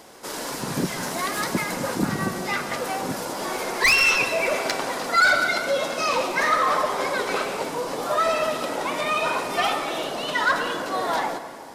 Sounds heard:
human group actions